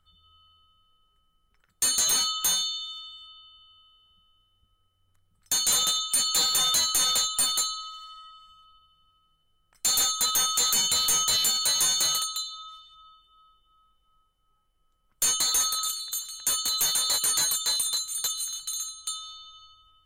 Hand Clock
Ringing of a clock
Clock, Ring, Ringing-clock